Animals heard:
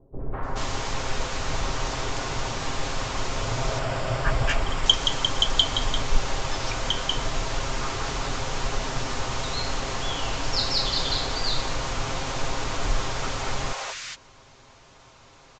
Fox Sparrow, Steller's Jay